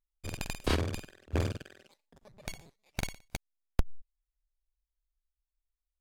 I have tried to (re)produce some 'classic' glitches with all sort of noises (synthetic, mechanic, crashes, statics) they have been discards during previous editings recovered, re-treated and re-arranged in some musical (?) way because what someone throws away for others can be a treasure [this sound is part of a pack of 20 different samples]